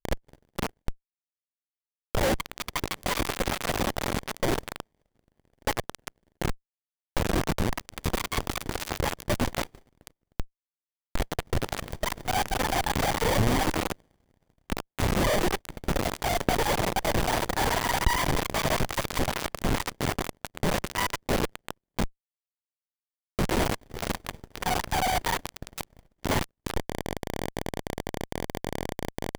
Filling different glasses (small, medium and large) with liquid.